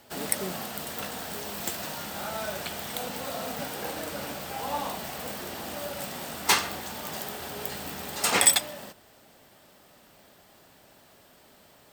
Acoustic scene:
restaurant